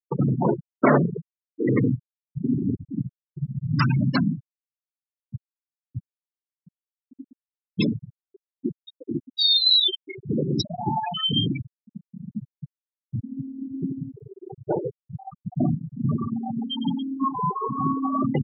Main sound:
ship or boat